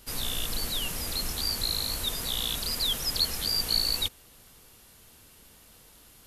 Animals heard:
Eurasian Skylark